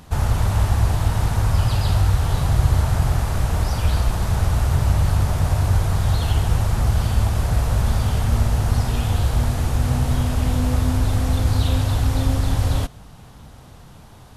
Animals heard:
Red-eyed Vireo